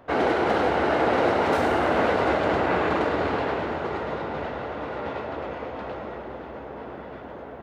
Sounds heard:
train, rail transport, vehicle